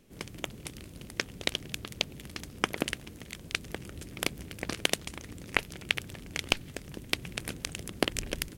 Wooden fire
A field recording of an actual fire in wood (branches, planks, etc)outdoors in summer. Recorded with a Sony videocamera (Mini-DV) and a separate stereo-mike, Sony ECM-MS 907
popping, Field, Fire, recording